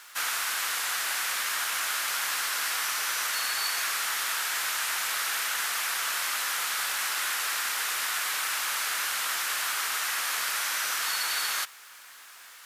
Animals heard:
Black-throated Green Warbler, Ovenbird